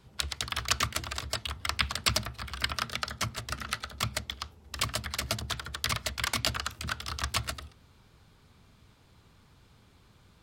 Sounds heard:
keyboard typing